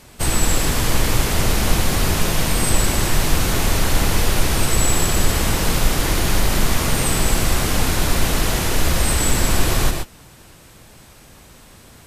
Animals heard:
Golden-crowned Kinglet